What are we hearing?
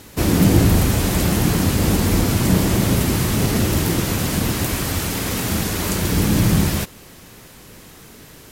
A long clip of a strong thunderstorm with heavy rain and loud thunder. Recorded with an iPhone 8.
rain, storm, weather, thunderstorm, lightning, thunder